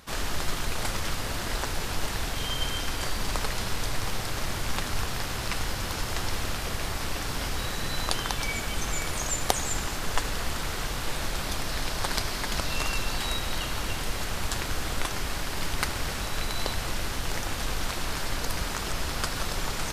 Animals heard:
Black-throated Green Warbler, Blackburnian Warbler, Hermit Thrush, Ovenbird